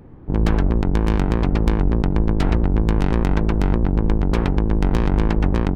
Drones and sequences made by using DSI Tetra and Marantz recorder.
Tetra, Synth, Analog